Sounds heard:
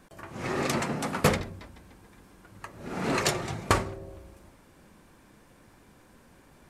drawer open or close, domestic sounds and home sounds